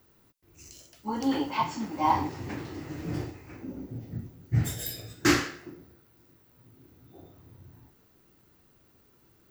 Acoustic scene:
elevator